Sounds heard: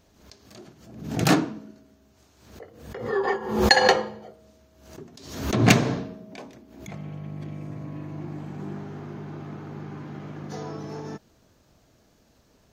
cutlery dishes, microwave, phone ringing